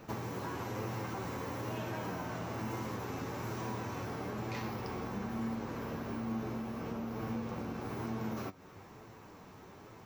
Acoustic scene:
cafe